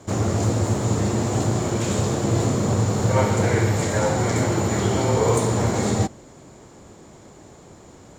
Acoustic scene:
subway station